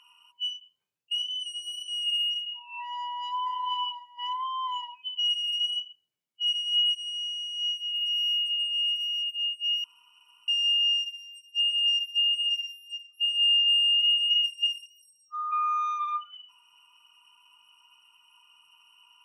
Hearing Aid type feedback generated by a small Radio Shack amp & speaker and a cheap mic.
Recorded for use in the play "House of Blue Leaves" by John Guare.
acoustic-feedback, Feedback, high-pitch, Hearing-aid